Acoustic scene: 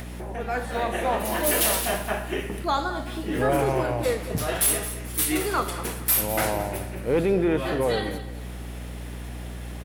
crowded indoor